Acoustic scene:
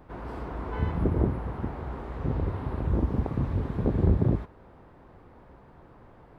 street